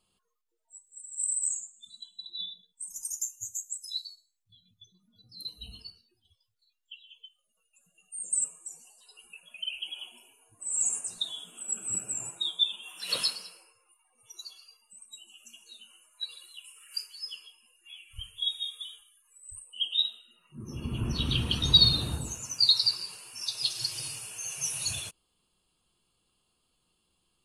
Robin singing, so nice. Had to remove a lot of annoying traffic noise so hopefully the recording is ok.